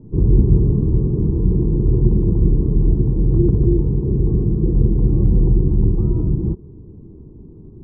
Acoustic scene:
car